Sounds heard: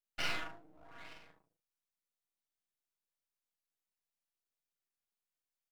hi-hat, cymbal, percussion, musical instrument, music